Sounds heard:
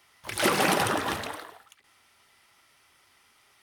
splash and splatter, liquid